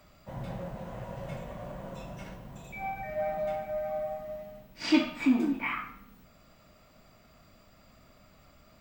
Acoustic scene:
elevator